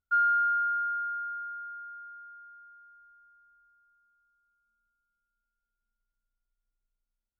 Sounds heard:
mallet percussion, percussion, musical instrument, music